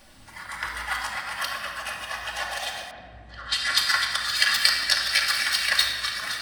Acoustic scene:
restroom